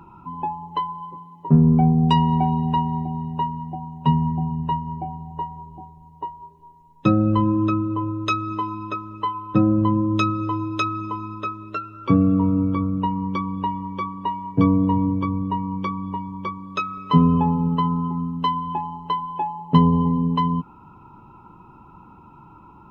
relaxation music #37
Relaxation Music for multiple purposes created by using a synthesizer and recorded with Magix studio.
repetative, harp, meditative